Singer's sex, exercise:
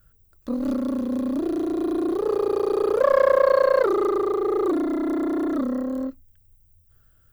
female, arpeggios